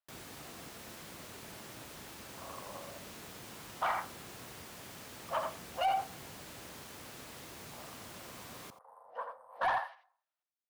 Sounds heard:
growling, animal